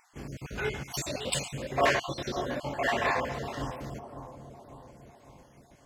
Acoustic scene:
cafe